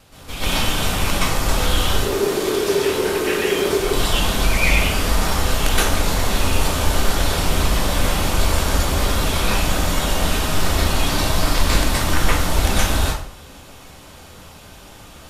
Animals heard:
Scarlet Tanager